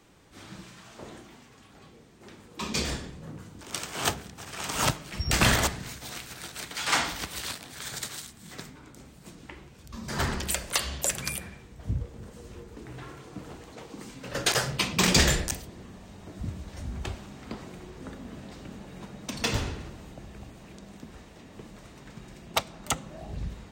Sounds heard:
door open close, footsteps